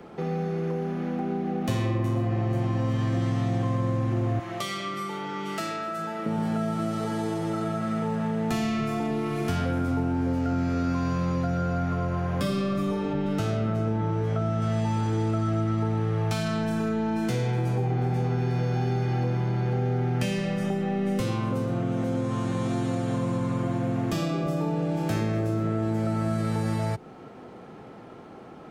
Electronic bells and chords.